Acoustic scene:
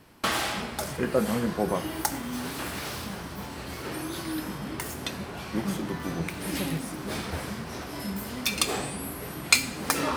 restaurant